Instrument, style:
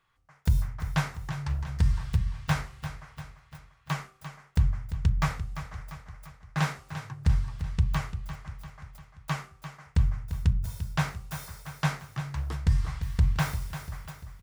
drum kit, rock